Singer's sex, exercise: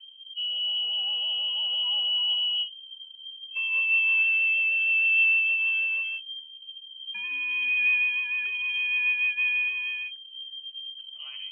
female, long tones